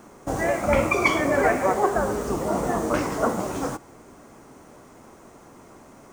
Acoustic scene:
park